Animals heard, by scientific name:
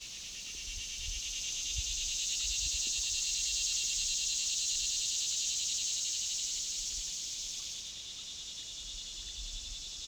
Neotibicen tibicen